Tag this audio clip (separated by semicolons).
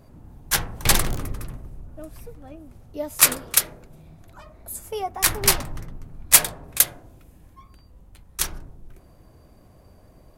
Escola-Basica-Gualtar; sonic-snap